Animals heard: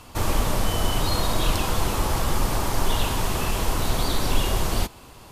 Hermit Thrush, Red-eyed Vireo